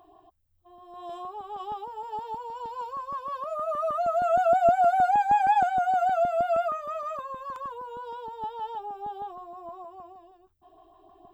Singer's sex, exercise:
female, scales